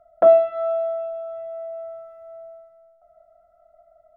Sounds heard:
piano, keyboard (musical), musical instrument, music